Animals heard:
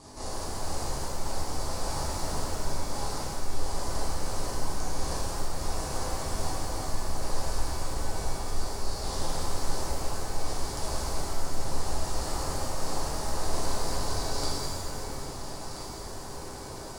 Mourning Warbler, Ovenbird